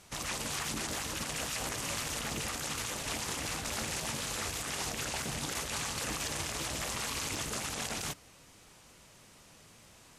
Sounds recorded while creating impulse responses with the DS-40.